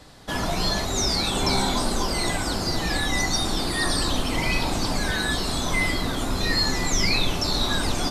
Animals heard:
Rufous-collared Sparrow, Yellow-backed Oriole